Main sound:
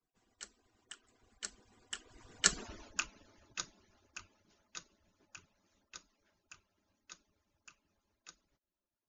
valve